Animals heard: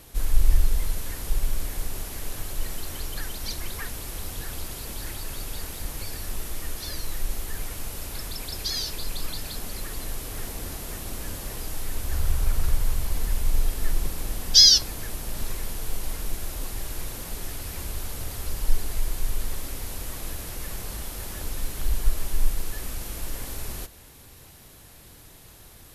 Erckel's Francolin, Hawaii Amakihi